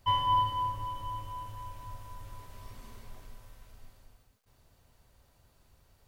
multisample pack of a collection piano toy from the 50's (MICHELSONNE)
toy, michelsonne, collection, piano